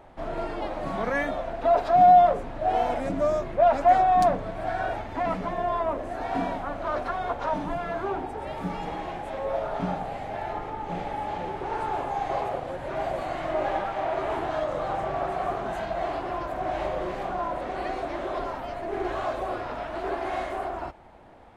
ENTREVISTA-2-T025 Tr5 6
a mob ambient in mexico to commemorate the killed students in 1968... streets, crowd, students, people, mexico, everything in spanish